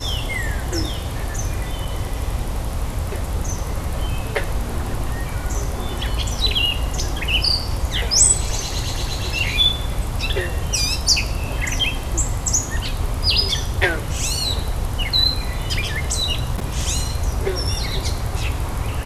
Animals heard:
American Robin, Gray Catbird, Northern Cardinal